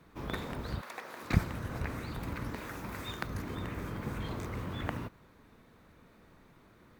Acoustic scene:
residential area